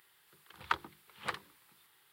Changing gear without engine running from inside the car.